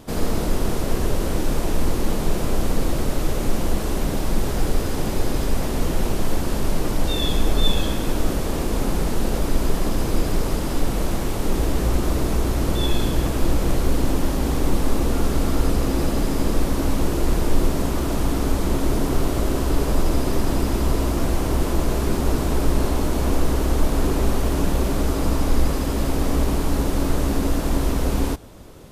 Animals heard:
Blue Jay, Dark-eyed Junco